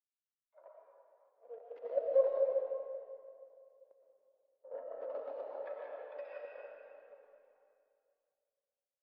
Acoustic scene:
kitchen